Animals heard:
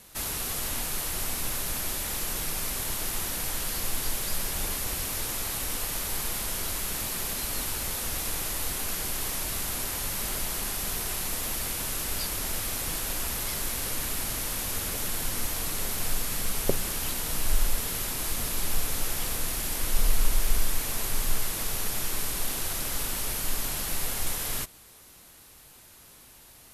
Hawaii Amakihi